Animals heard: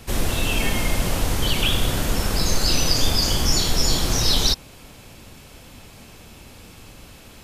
Common Yellowthroat, Indigo Bunting, Red-eyed Vireo, Wood Thrush